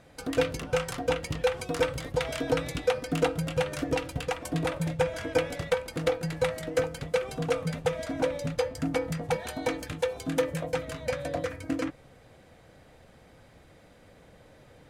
Group of Cuban drummers performing Santeria style drumming surrounded by a lot of listeners from Latin America, drinking Cuban rum, talking and commenting the performance. The recording was made during the Berlin Carnival of Cultures in 2011, Bluecherplatz in the quarter of Kreuzberg. Zoom H4n